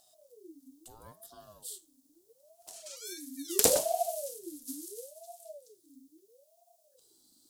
door being shut